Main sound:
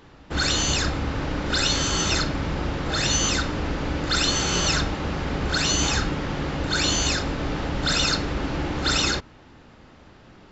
slide rail